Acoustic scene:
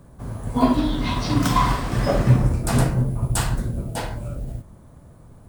elevator